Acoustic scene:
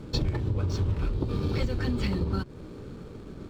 car